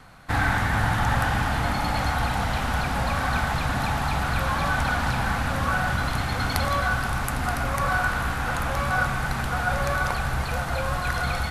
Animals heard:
American Robin, Canada Goose, Northern Cardinal